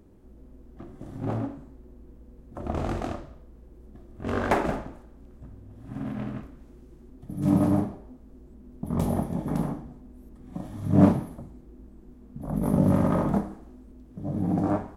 Dragging Kitchen Chairs
Pulling a chair back from kitchen table.
Recorded on Sony M10.